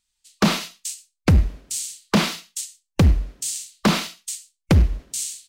Drum Mix
First part is a house beat. Second part is more of a dubstep beat.